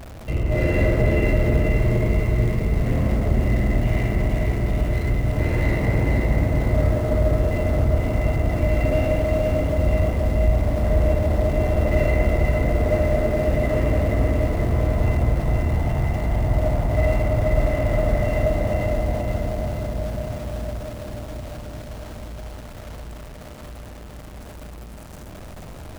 Creepy Ambient Noises
Creepy noises in the distance. Got the inspiration from watching The Colony when they suddenly start hearing strange sounds from far away of the zombies/cannibals living in the shelter. This sound could really be used for a LOT of things!
and one of my own deep rumble ambiences
It won't take long, it's super easy and you'll totally make my day!
Ambience, Background, Colony, Creak, drone, Loud, Scary, Sci-Fi, Strange, Zombie, Zombies